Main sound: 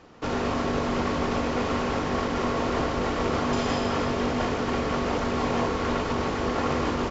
pump